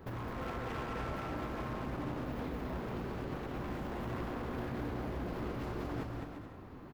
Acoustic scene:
subway station